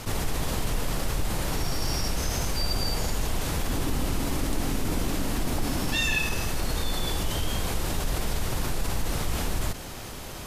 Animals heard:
Black-capped Chickadee, Black-throated Green Warbler, Blue Jay